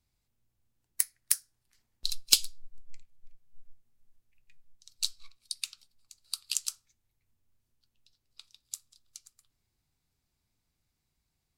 Various S&W Model 39 handling sounds
Various handgun handling sounds recorded with a TASCAM DR-07 MkII, inside of a small bathroom. You can hear the natural reverb.
An out of town friend came in for a business meeting, brought his S&W; Model 39 handgun. As you can tell, I can't answer further questions about it since it's not mine. I grabbed some quick sounds of it though
I can guess some sounds though
0:00 - Holster sounds, drawing, and holstering
0:21 - Hammer cocking? Decocking
0:34 - Pulling the slide?
0:39 - Safety?
0:41 - Inserting ammo into the magazine
1:09 - Removing ammo from magazine, followed by ammo jingle
39, Smith, Smith-and-Wesson